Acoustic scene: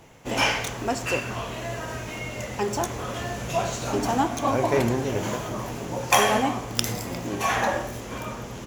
restaurant